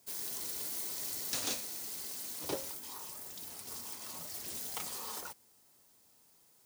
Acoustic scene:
kitchen